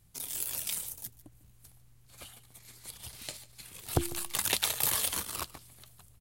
Ripping Thick Sheet 01
Someone ripping thick paper.